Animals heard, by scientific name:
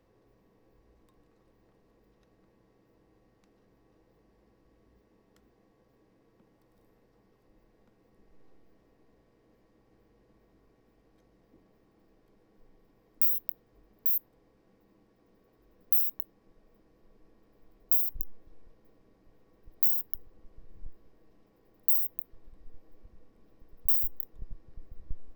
Isophya rhodopensis